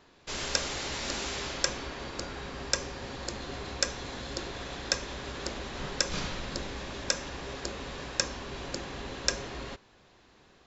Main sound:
valve